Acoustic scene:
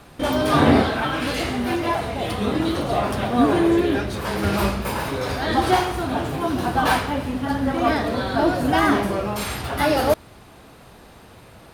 restaurant